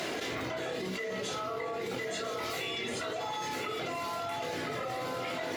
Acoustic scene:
crowded indoor